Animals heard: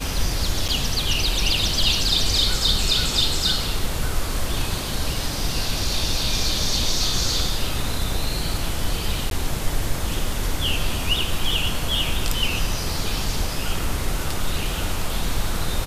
American Crow, Black-throated Blue Warbler, Chestnut-sided Warbler, Ovenbird, Red-eyed Vireo, Scarlet Tanager